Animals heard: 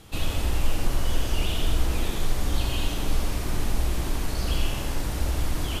Red-eyed Vireo